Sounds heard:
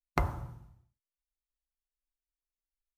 thump and thud